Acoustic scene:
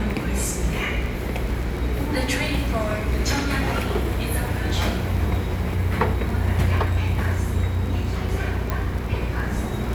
subway station